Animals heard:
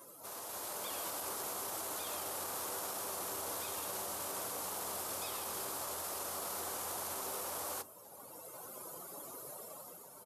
Yellow-bellied Sapsucker